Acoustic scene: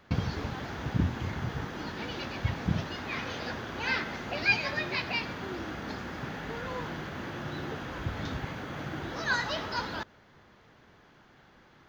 residential area